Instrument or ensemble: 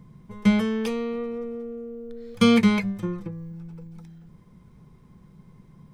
acoustic guitar